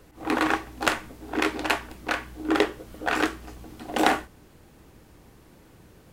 searching in trash can
trashcan, searching, garbaje